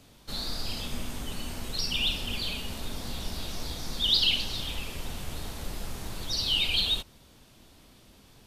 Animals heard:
Black-throated Blue Warbler, Ovenbird, Red-eyed Vireo